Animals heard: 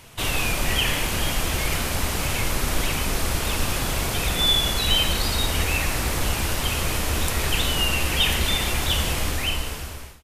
American Robin, Hermit Thrush